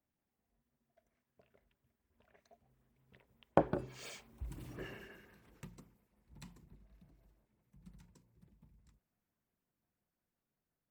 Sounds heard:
cutlery dishes, keyboard typing